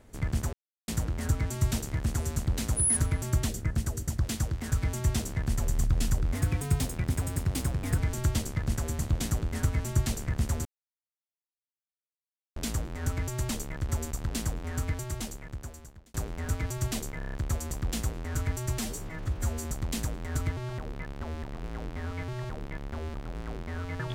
silly acid track I made with ms20, tr606, mc505 and x0xb0x